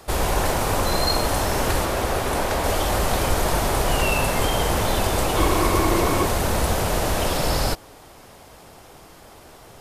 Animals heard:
Hermit Thrush, Orange-crowned Warbler